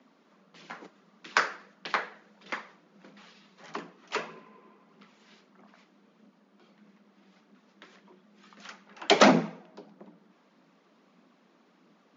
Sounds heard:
door open close, footsteps